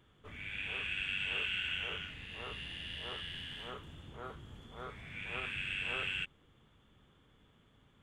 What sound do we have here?
Frogs Nettle Sample
field-recording, nature, wet